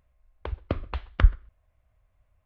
A hits of a monsters in the ground